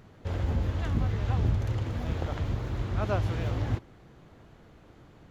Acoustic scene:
street